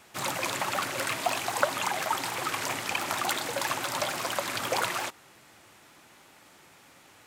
Recorded using Zoom MS configured microphone, tracks have been panned accordingly before uploading on to the web.
It was crowded that afternoon and the weather wasn't that great. Had a bit of thunderstorm and rain after the field recording session.
This sound of streaming water is not artificial, it was taken by the river where water streams down and hits the rock.